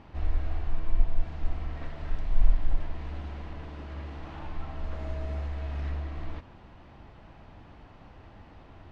A digging machine in front of an appartment plowing the ground. Recorded using Røde NT1 with wind jammer.